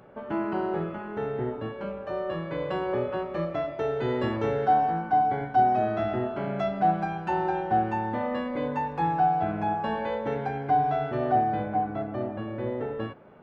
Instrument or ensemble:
solo piano